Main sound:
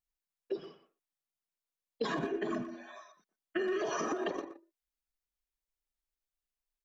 cough